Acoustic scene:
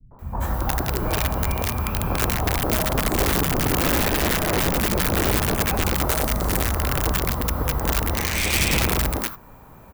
park